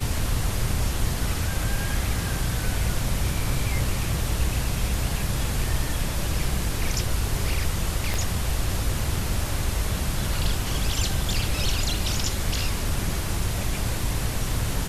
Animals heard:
White-browed Sparrow-Weaver